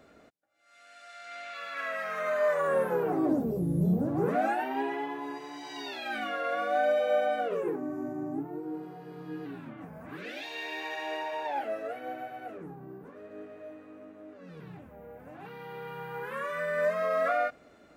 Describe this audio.
manipulated pluggo2
loop, sound, synth, test, vst